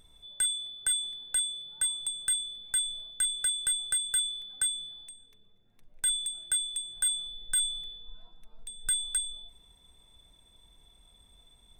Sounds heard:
bicycle bell, bicycle, vehicle, alarm, bell